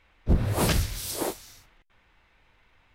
Magic Spell
cast, casting, dink, freedink, magic, magical, spell, spellcaster, video-game, videogame